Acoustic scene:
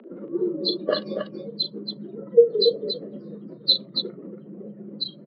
park